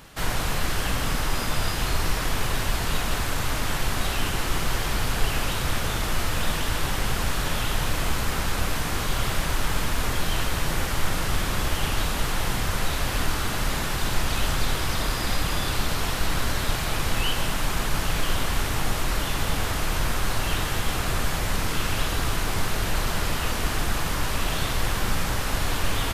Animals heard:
Black-throated Green Warbler, Red-eyed Vireo